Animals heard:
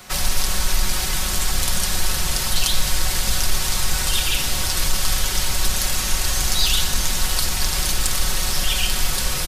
Red-eyed Vireo